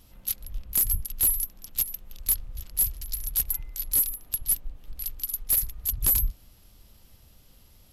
Sound for a spaceship or Prison.